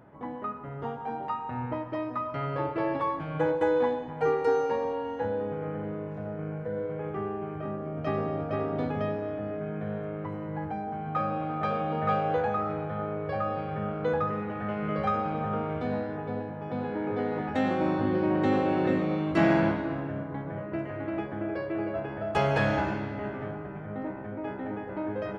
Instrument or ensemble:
solo piano